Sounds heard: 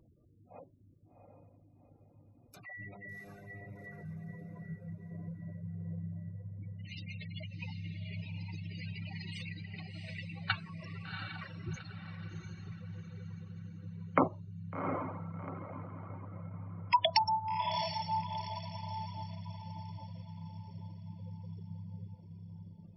cutlery dishes, microwave, phone ringing, running water